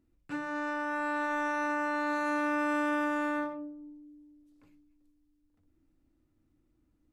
overall quality of single note - cello - D4
Part of the Good-sounds dataset of monophonic instrumental sounds.
instrument::cello
note::D
octave::4
midi note::50
good-sounds-id::1966
single-note, neumann-U87, good-sounds, D4, multisample, cello